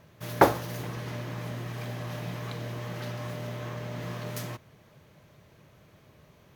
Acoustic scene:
kitchen